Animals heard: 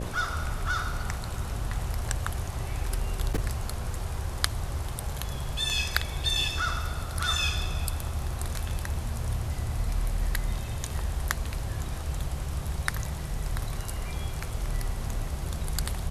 American Crow, Blue Jay, Wood Thrush